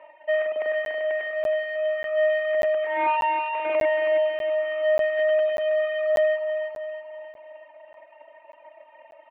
Day before mas 2013 this beacon signal was heard. Beacon signals are used like lighthouses on earth, i.e. for giving information about geographic orientation. Are alien spacecrafts doing visits?
Futuristic, Alien, Broadcasting, space, Sound-Effects, alien-sound-effects, fx